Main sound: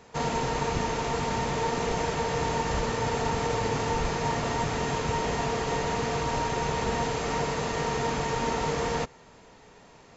fan